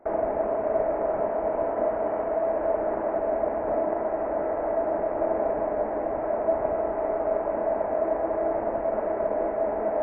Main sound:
fan